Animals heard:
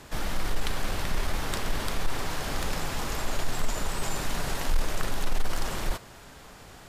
Blackburnian Warbler